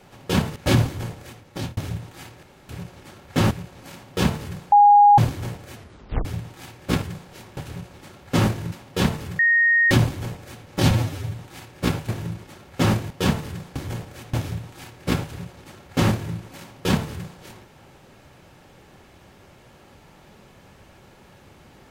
Short bursts of an artificial shovel, hitting what might appear to be hollow wood and gravel. This sound was generated by heavily processing various Pandora PX-5 effects when played through an Epiphone Les Paul Custom and recorded directly into an Audigy 2ZS.